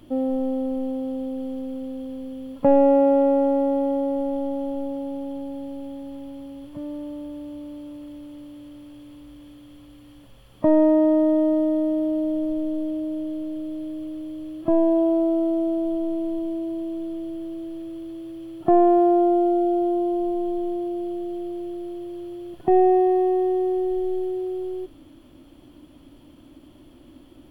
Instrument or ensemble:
electric guitar